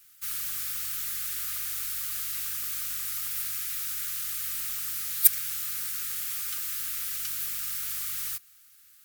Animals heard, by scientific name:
Poecilimon affinis